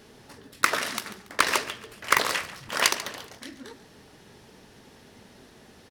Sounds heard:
clapping, hands